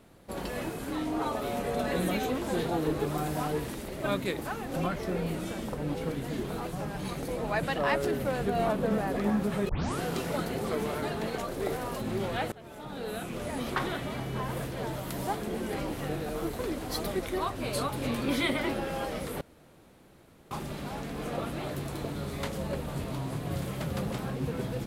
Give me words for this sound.
The ambiance of the famous Strasbourg christmas market, known as one of the oldest in the world (first edition took place in 1570) and the city's biggest touristic event, gathering thousands of people downtown for one month at the end of every year. I took my zoom h2n in different places, capturing a slightly different mood each time. expect lots of crowd sounds, background music, street atmosphere and... a lot of different languages (french, german, spanish, english.... All recordings made in MS stereo mode (120° setting).